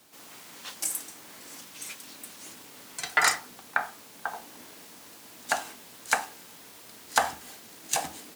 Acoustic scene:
kitchen